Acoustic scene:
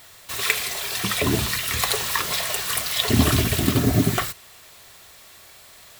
kitchen